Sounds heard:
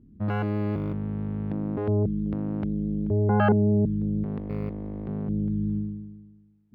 keyboard (musical), musical instrument, music